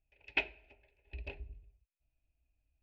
Keys locking outdoor and then get pulled out